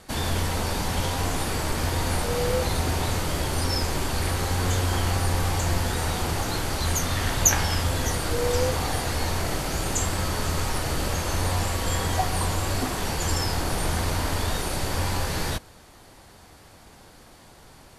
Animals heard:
Russet-backed Oropendola, White-tipped Dove